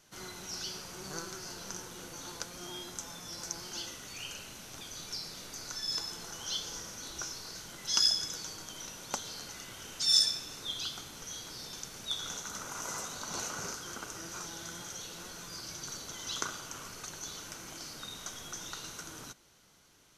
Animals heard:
Apapane, Hawaii Creeper, Iiwi